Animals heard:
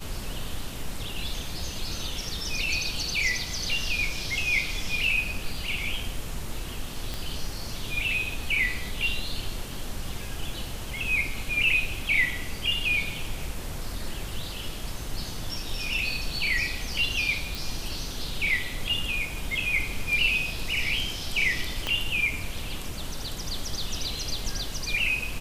American Robin, Eastern Wood pewee, Indigo Bunting, Ovenbird, Red-eyed Vireo